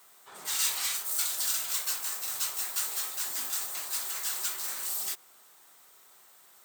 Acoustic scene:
restroom